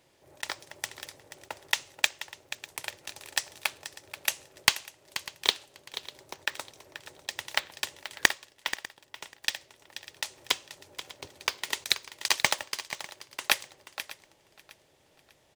Fire crackles in the fireplace
The sound of a fire burning in the fireplace
burn, burning, crackle, crackling, fire, fireplace, flame, flames, mountains, tatra